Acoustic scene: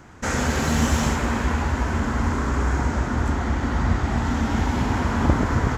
street